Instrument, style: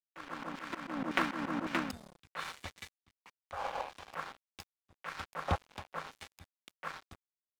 drum kit, blues